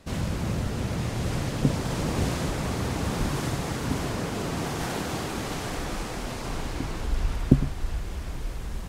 Rocky Surf 3 161205 mono
Waves, close, crashing into rocks. Some handling noise. - recorded on 5 Dec 2016 at 1000 Steps Beach, CA, USA. - Recorded using this microphone & recorder: Sennheiser MKH 416 mic, Zoom H4 recorder; Light editing done in ProTools.
beach, waves, field-recording, ocean, water